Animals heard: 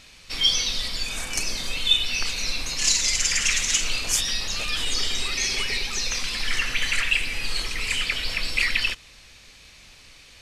Hawaii Amakihi, Iiwi, Omao, Red-billed Leiothrix